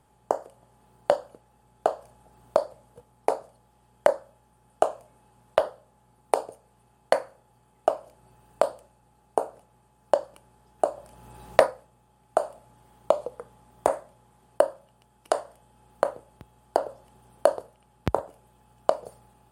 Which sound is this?
A recording of a two legged hoofed walk. Made with cups and optimism.